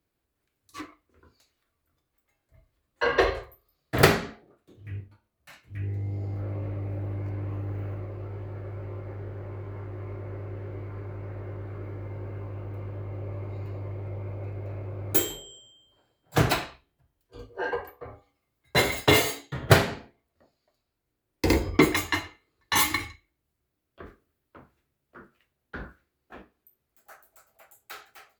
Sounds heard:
cutlery dishes, footsteps, keyboard typing, microwave